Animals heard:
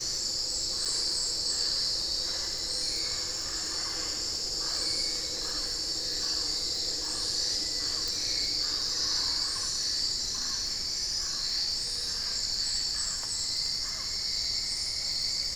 Cinnamon-throated Woodcreeper, Hauxwell's Thrush, Mealy Parrot